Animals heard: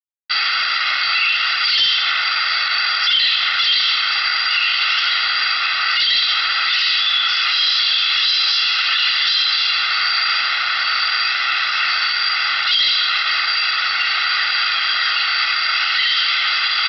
Buff-throated Saltator, Crimson-fronted Parakeet, Rufous-capped Warbler